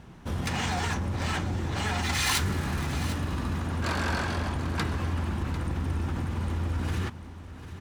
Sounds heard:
truck, motor vehicle (road), vehicle